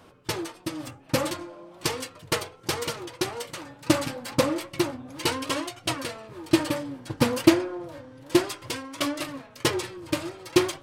Intonomuri Documentation 02
Recording of students building intonomuri instruments for an upcoming Kronos Quartet performance.
intonomuri, workshop, woodwork